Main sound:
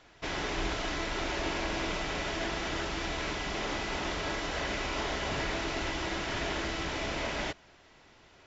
fan